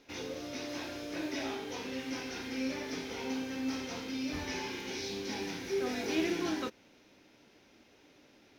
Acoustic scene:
restaurant